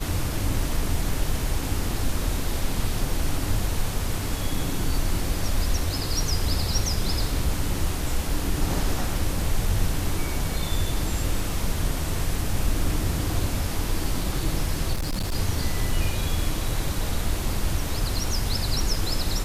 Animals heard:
Common Yellowthroat, Golden-crowned Kinglet, Hermit Thrush, Magnolia Warbler